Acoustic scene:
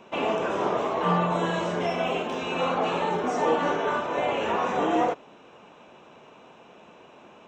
cafe